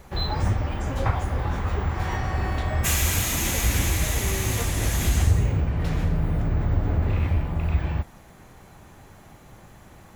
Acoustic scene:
bus